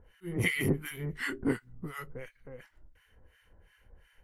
weird laughter 4
laugh, laughter